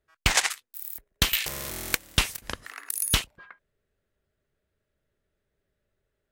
SnaredArtifacts 125bpm02 LoopCache AbstractPercussion
Abstract Percussion Loops made from field recorded found sounds
Abstract, Loops, Percussion